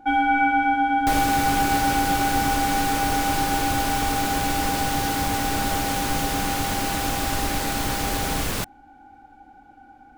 The resonance of a soundbowl
Home, Resonance